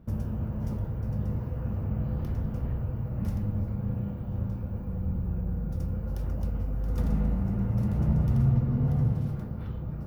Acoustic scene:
bus